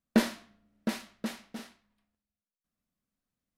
snare - Premier Artist Maple - loose - hit x3
Snare drum hits. Premier Artist Maple snare 14x5.5.
drum, maple, premier, snare, loose